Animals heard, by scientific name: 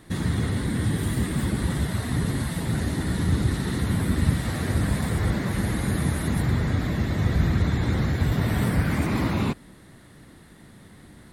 Haemopsalta aktites